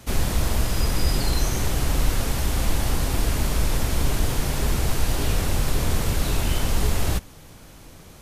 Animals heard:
Black-throated Green Warbler, Red-eyed Vireo